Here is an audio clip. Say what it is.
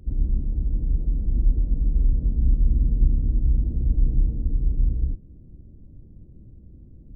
Deep creepy rumble, great for the background of a horror movie or podcast